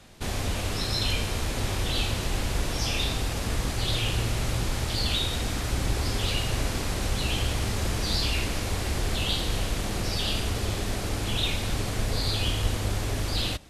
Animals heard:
Red-eyed Vireo